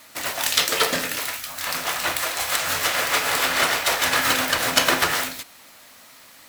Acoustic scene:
restroom